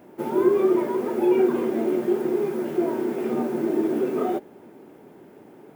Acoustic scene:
park